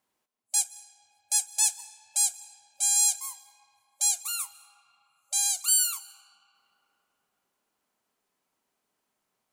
Squeeking dog toy,OWI
Squeaking dog toy
dog, squeak, toy